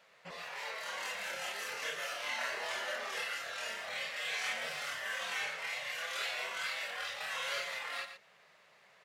nails scratching sped up
I'm not sure what happened here, but this used to be the sounds of my nails scratching the plastic back of a chair. I isolated a region and then tried to speed it up in classic mode, but maybe it was accidentally free mode? Who knows.
noise, creepy, experimental, logic-pro-9, ghosts, future, artifacts, strange, weird, corrupt-file, sinister, spooky, abstract, scary, freaky, haunted, terror, aliens